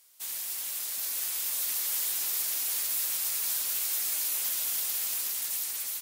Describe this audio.
Blue noise is also called azure noise and its power density increases 3 dB per octave with increasing frequency over the frequency range.